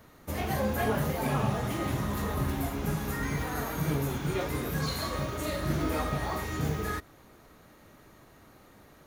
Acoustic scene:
cafe